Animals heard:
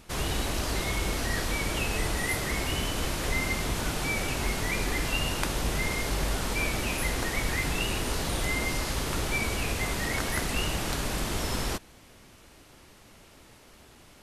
Yellow-backed Oriole